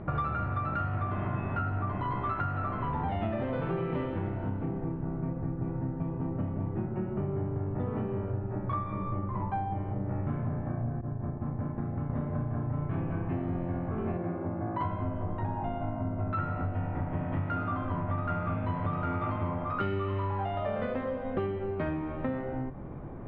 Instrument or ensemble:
solo piano